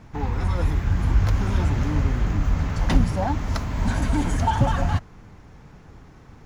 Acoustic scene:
car